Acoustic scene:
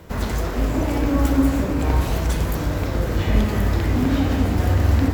subway station